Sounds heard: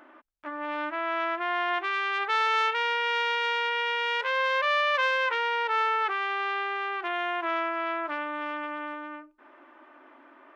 trumpet, brass instrument, musical instrument, music